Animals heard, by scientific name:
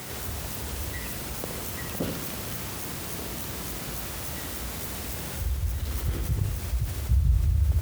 Gomphocerus sibiricus